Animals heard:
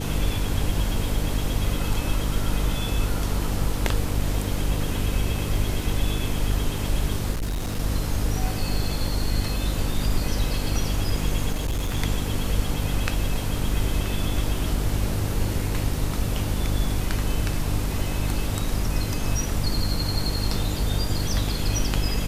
American Crow, Black-capped Chickadee, Red-breasted Nuthatch, White-breasted Nuthatch, Winter Wren